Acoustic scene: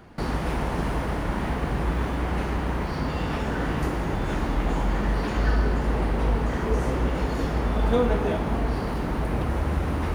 subway station